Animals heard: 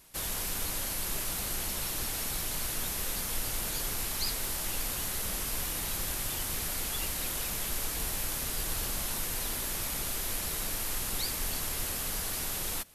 Hawaii Amakihi